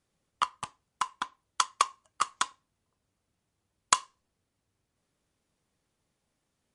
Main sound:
horse neigh